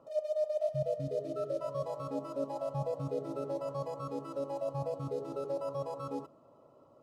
wqarp01rev
120bpm arpeggiated loop. Made on a Waldorf Q rack.
120bpm, arpeggiated, synthesizer, waldorf